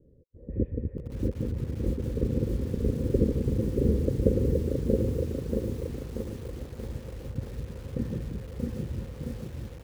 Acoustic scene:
residential area